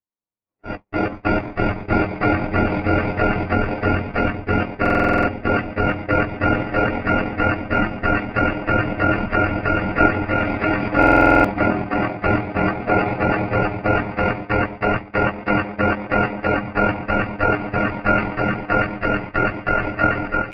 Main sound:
beep or bleep